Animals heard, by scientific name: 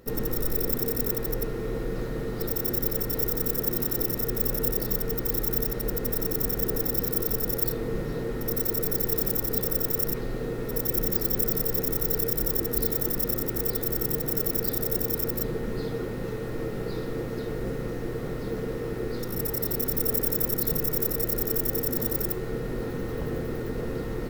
Vichetia oblongicollis